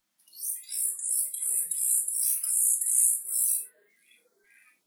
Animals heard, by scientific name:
Chorthippus mollis